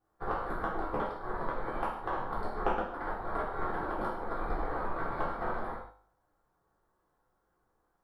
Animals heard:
Red-billed Leiothrix